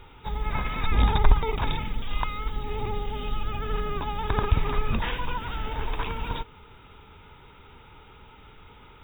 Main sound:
mosquito